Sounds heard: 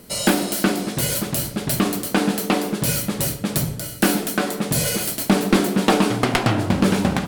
drum, drum kit, percussion, musical instrument, music